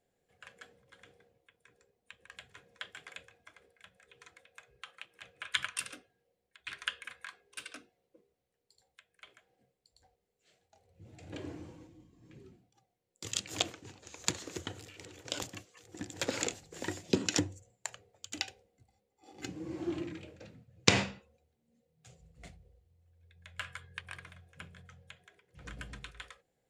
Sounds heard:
keyboard typing, wardrobe drawer open close